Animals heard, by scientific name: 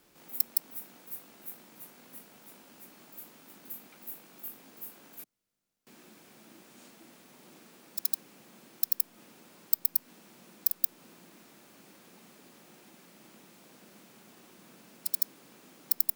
Barbitistes serricauda